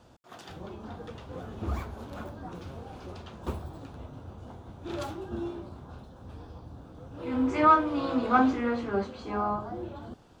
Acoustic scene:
crowded indoor